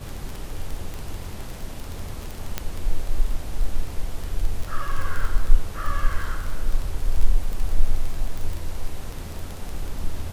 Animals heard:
American Crow